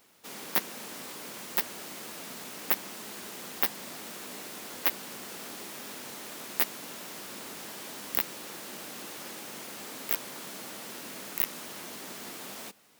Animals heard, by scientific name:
Phaneroptera nana